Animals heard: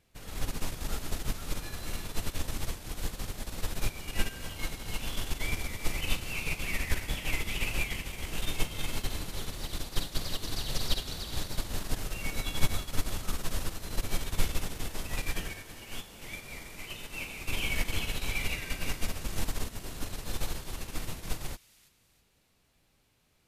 Black-capped Chickadee, Ovenbird, Rose-breasted Grosbeak, Wood Thrush